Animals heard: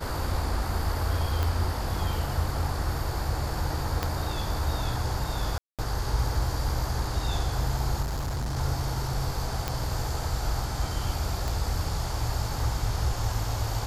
Blue Jay